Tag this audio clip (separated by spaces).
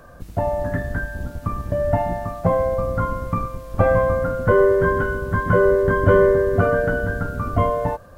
Dm improvisation jazzy piano recording solo